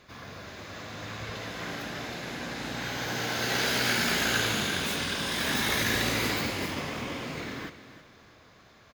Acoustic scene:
residential area